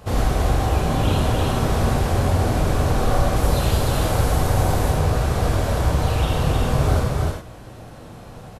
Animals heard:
Red-eyed Vireo